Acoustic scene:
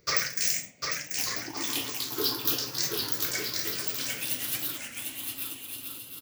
restroom